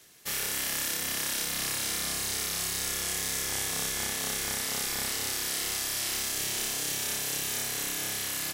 biketire design 02
one of the designs made from a source recording of objects being pressed against a spinning bike tire.
Check out the rest of the pack for other sounds made from the bike tire source recording
abelton, bike, field-recording, processed-sound, reaper, rubber-scratch, scrape, SD702, s-layer, spinning, tire